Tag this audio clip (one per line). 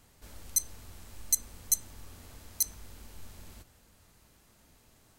noise
shows